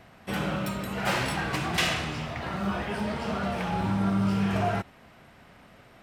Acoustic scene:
restaurant